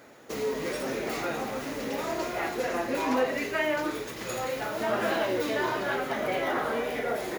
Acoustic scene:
crowded indoor